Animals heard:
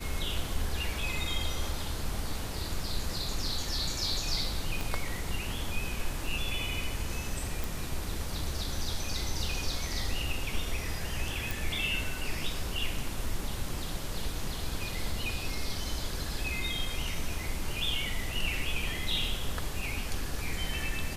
Black-throated Blue Warbler, Black-throated Green Warbler, Ovenbird, Rose-breasted Grosbeak, Scarlet Tanager, Wood Thrush